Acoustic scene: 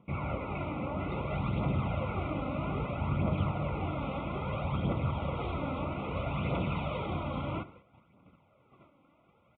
residential area